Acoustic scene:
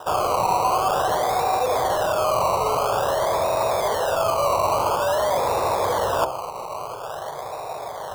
subway